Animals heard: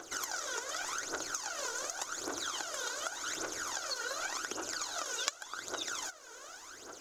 Apapane